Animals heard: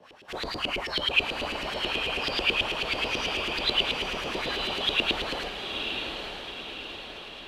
Black-throated Green Warbler, Red-eyed Vireo, Scarlet Tanager, Veery